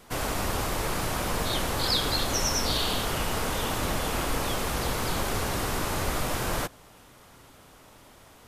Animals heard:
Fox Sparrow, Western Tanager